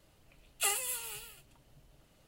i randomly made a noise whit my mouth that sound like a silent fart while working on audacity. Randomness do bring new content